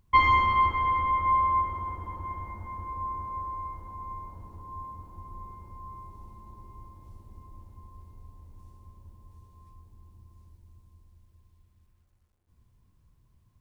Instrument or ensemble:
grand piano